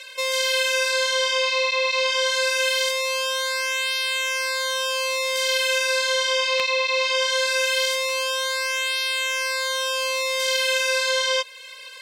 Soundsample from the Siel Opera 6 (Italy, 1982)
used for software samplers like halion, giga etc.
Sounds like the 8bit-tunes from C64
Note: C5
6, analog, analogue, c, c64, commodore, keyboard, opera, sample, samples, siel, synth, synthie